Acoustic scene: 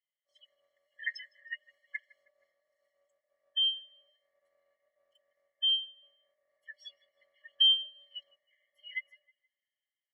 car